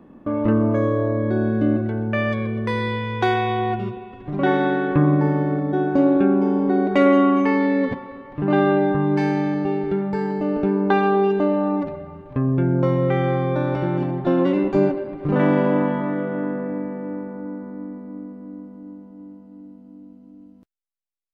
This is electroguitar composition, etude, where i played light open-chords. Record in Cubase, through "presonus inspire 1394", whith using reverb (Electro-Harmonix holy grail plus)guitar pedal. Melodical.
Chords, clean, echo, electric-guitar, electroguitar, Etude, experimental, melodic, melodical, music, reverb, reverberation, sample, song